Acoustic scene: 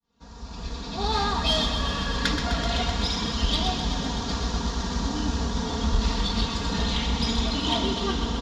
park